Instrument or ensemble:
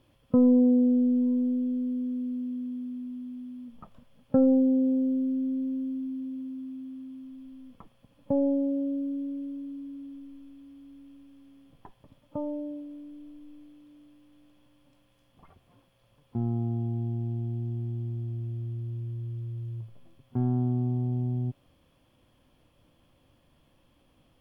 electric guitar